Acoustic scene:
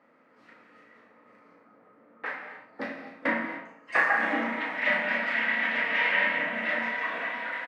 restroom